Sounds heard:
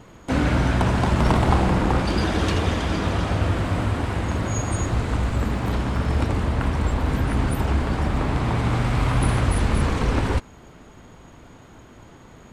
bus, motor vehicle (road), vehicle